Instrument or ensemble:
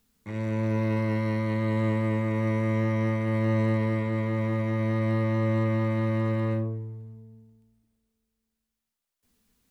cello